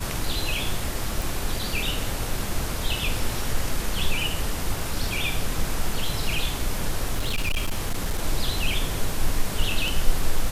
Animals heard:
Red-eyed Vireo